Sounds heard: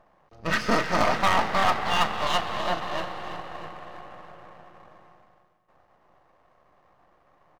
laughter, human voice